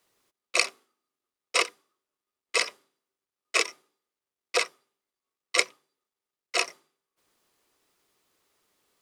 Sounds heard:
tick-tock, clock, mechanisms